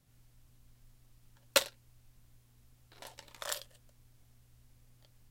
coins in a bottle.6
flipping a plastic bottle with coins up and down